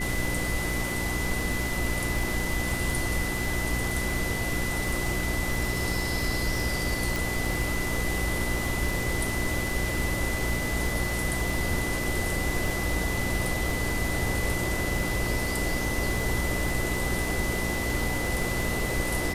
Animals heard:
Orange-crowned Warbler, Yellow-rumped Warbler